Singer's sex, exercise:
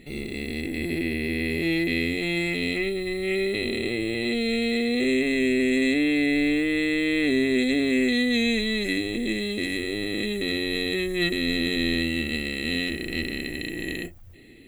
male, scales